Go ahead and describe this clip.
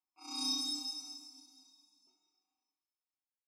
Shimmer sound created by synth